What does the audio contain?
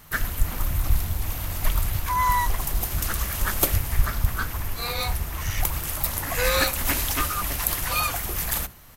Several types of ducks swimming in a lake at the park of Athalassa in Nicosia, Cyprus.
The recording took place on November of 2018.